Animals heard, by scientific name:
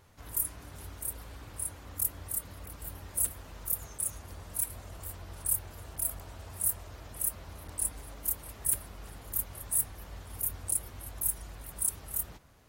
Pholidoptera griseoaptera